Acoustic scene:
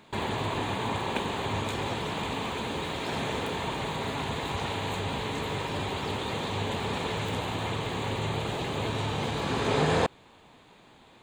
street